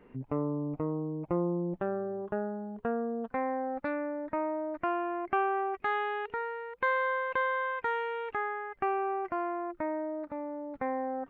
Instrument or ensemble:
electric guitar